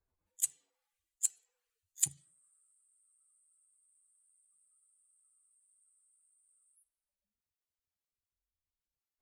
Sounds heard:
fire